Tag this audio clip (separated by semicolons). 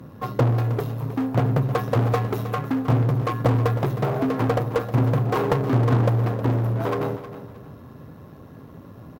ambient; drums; Moroccan